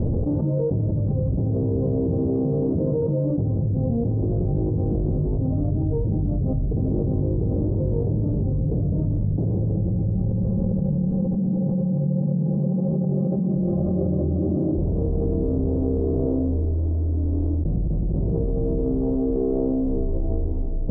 An epic orchestral cue suitable for a film / video game trailer or an intense scene. If you're going for the modern Hollywood sound, look no further.
Interwoven, pulsing strings, epic storm drum percussion, and all the brass BWAAAH you could ever need.
90bpm